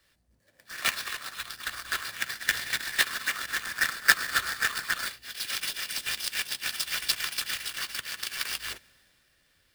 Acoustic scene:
restroom